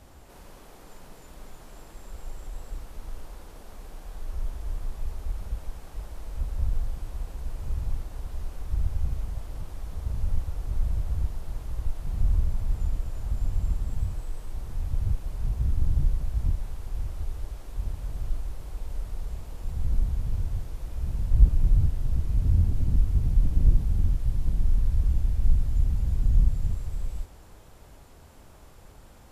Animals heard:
Golden-crowned Kinglet, Red-breasted Nuthatch